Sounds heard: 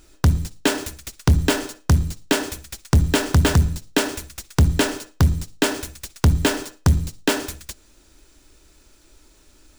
drum kit, percussion, musical instrument, music